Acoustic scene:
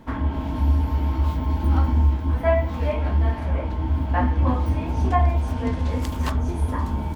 subway